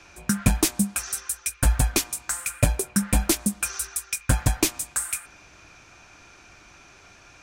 A drumloop from the past...in your present time !
With Chorus feedback !
Beatbox, CR, Drumloop, Minimalist